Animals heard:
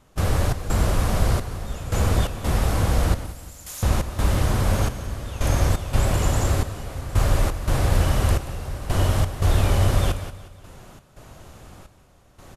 Black-capped Chickadee, Tufted Titmouse